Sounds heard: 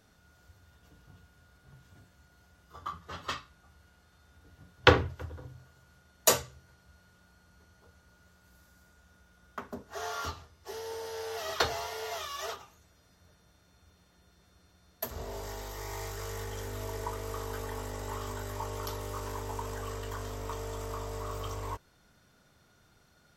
coffee machine, cutlery dishes, wardrobe drawer open close